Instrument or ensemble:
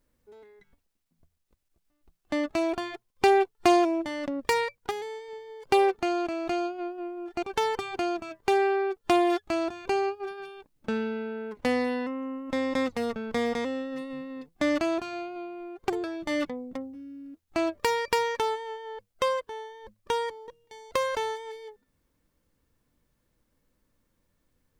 acoustic guitar